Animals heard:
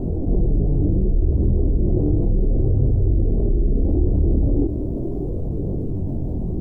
Veery